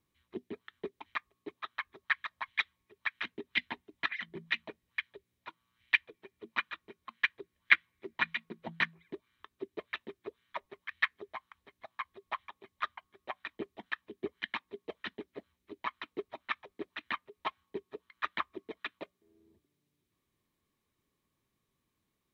Some wah wah guitar I recorded for a video, sharing the guitar take from the track. Tascam DR-40 through a digital performer DRV-100 (best mic I had at the time) recording a Stratocaster playing through a Crybaby wah pedal into a Fender Twin Reverb Amp.
crybaby, electric-guitar, fender, guitar, porn-music, stratocaster, twin-reverb, wah-wah